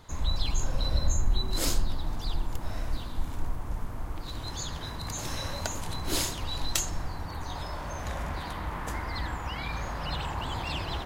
Continuous digging, First couple of seconds are messy, after that should be a clean recording. Birds. Wind. Outdoor digging. Possibly some breathing.
Digging, earth, field-recording, grave, nature